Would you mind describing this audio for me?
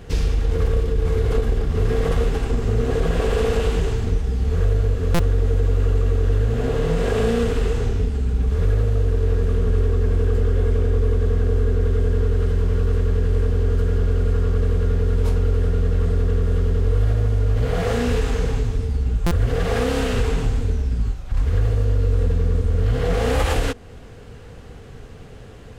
Maserati Exhaust all
automobile, car, engine, ignition, sports, vehicle